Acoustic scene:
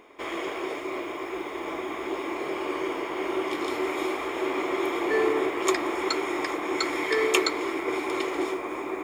car